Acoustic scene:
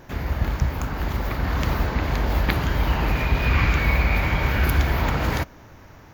street